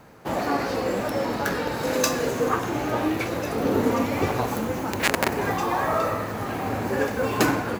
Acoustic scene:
cafe